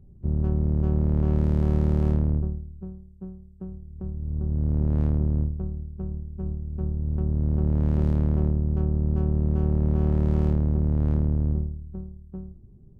Part of assortment of sounds made with my modular synth and effects.
synth, maths, oscillator, analog